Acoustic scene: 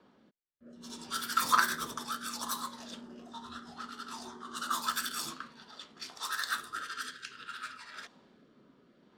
restroom